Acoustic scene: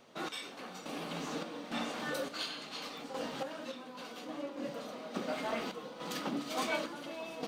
cafe